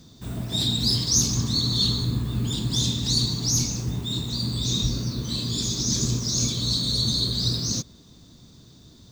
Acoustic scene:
park